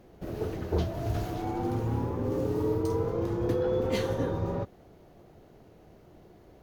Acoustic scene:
bus